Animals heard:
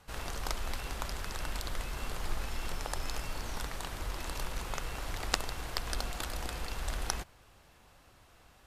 Black-throated Green Warbler, Red-breasted Nuthatch